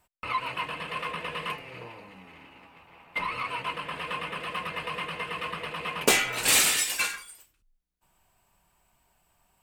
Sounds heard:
glass, engine, car, motor vehicle (road), vehicle